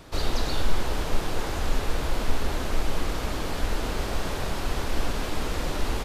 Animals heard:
Ovenbird